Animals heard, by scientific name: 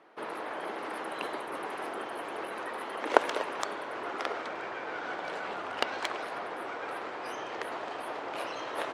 Clinopsalta autumna